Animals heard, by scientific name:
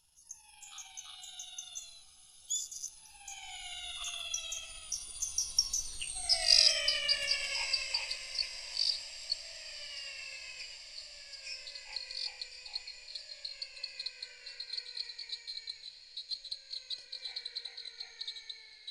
Boana raniceps, Dendropsophus nanus, Physalaemus albonotatus